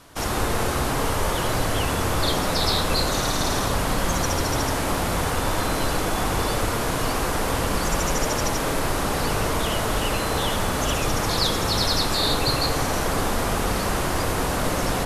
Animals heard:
Fox Sparrow, Mountain Chickadee, Western Tanager, Yellow-rumped Warbler